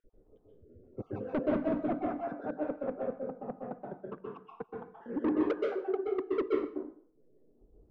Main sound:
laughter